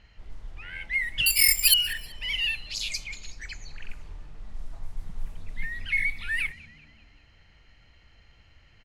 Birds singing in the middle of the spring.
singing, birds, ambience, nature, Bird, field-recording, forest, trees, spring